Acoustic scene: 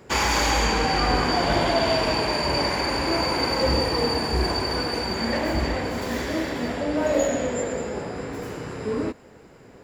subway station